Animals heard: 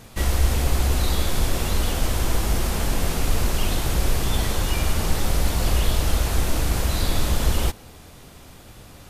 Blue-headed Vireo, Hermit Thrush, Ovenbird